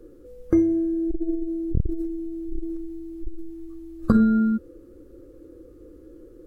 A Sansula (similar to kalimba) recorded with a zoom
instrument, mystic, sansula